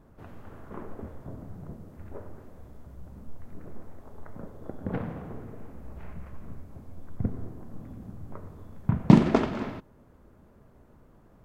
New Year firecrackers 1
New year firecrackers, ambience record, first minutes 01/01/2019 MX
explosion, fireworks, firecrackers, boom, new-year